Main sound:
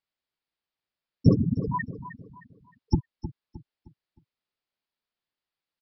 cough